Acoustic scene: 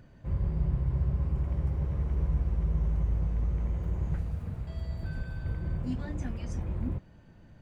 bus